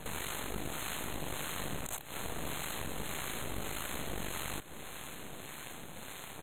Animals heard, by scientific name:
Chorthippus dichrous